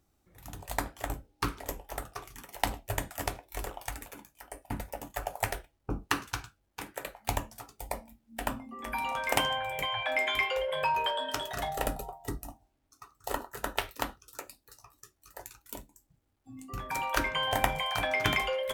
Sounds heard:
keyboard typing, phone ringing